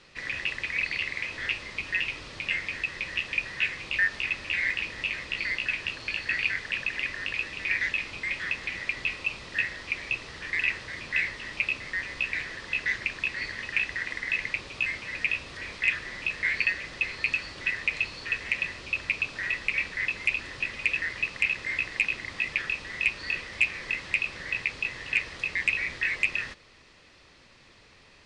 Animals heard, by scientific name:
Boana bischoffi, Boana leptolineata, Sphaenorhynchus surdus